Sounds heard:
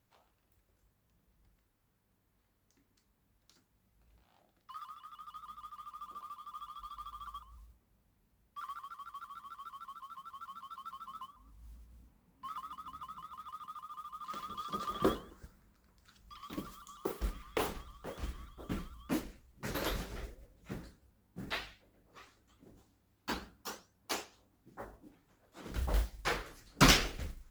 door open close, footsteps, light switch, phone ringing